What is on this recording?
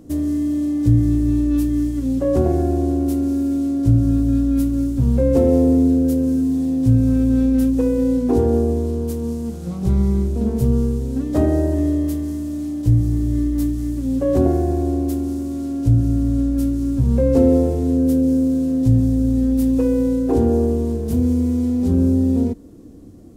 Jazz Background Music Loop
Title: Shop Jazz
Genre: Jazz
I've been listening to hotel music and got inspired to compose this Jazz genre. I'm using FL Studio with some free samples & VST. I know Jazz is a colorful beings, I'm sorry for chords repetition because it's hard to make it natural and I don't have a keyboard controller either.
Loop, Percussion, Brass, Jazz, Relaxing, Music, Background, Bass